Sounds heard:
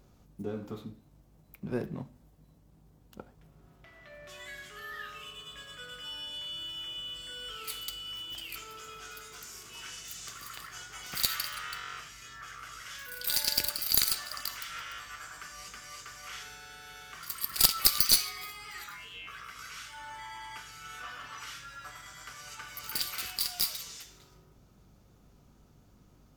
keychain, phone ringing